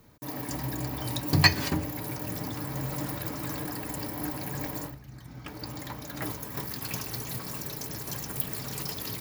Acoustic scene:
kitchen